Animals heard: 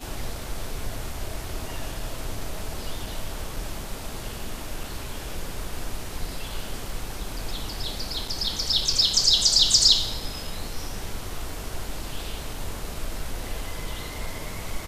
Ovenbird, Pileated Woodpecker, Red-eyed Vireo